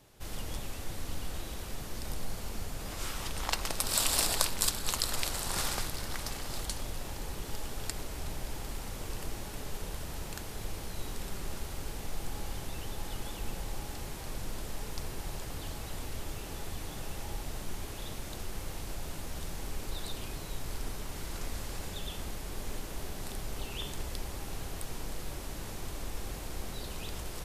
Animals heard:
Purple Finch, Red-eyed Vireo